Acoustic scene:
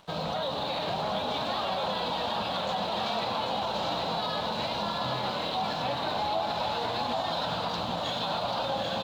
cafe